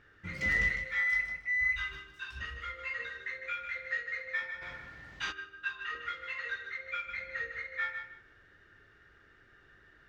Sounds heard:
microwave, phone ringing